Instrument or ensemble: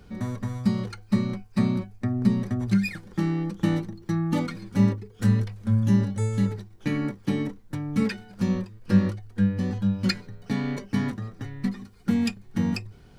acoustic guitar